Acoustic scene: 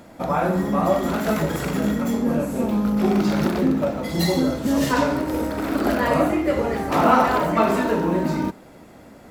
cafe